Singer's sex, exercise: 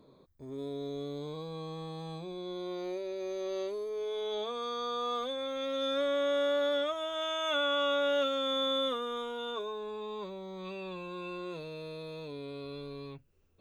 male, scales